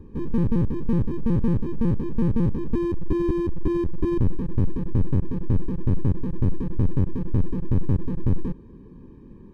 This is a complex couple of seconds that I got out of BitWiz. You can probably take a few seconds out here and there to get a bizarre bit of high-paced music together. Thanks!
rave, bitwiz, 8bit, glitch, idm, dance